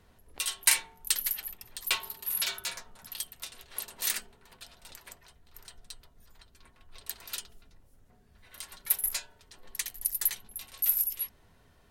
Gate Chain 01
Chain latch on a gate being connected and disconnected.
Earthworks TC25 > Marantz PMD661